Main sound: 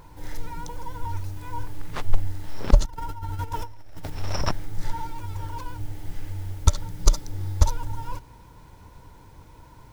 mosquito